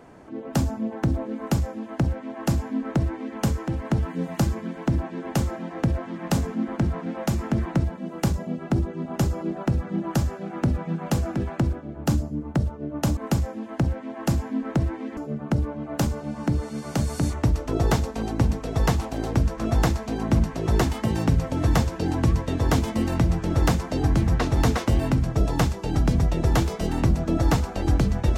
A music loop to be used in storydriven and reflective games with puzzle and philosophical elements.